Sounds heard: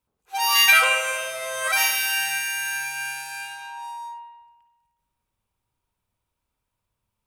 harmonica, musical instrument, music